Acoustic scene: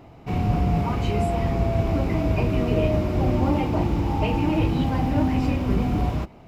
subway